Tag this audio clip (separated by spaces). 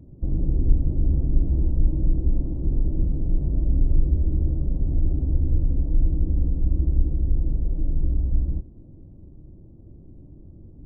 background drone industrial multisample soundscape